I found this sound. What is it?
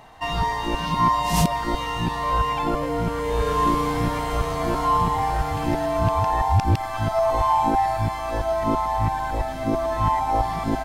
Short music track made with a Teenage Engineering OP-1 on December 2017.
Quick improvisation that was bounced to audio by playing the recorded material backwards.